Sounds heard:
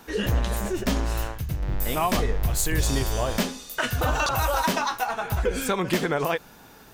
singing, human voice